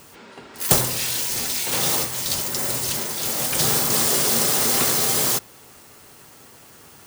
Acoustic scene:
kitchen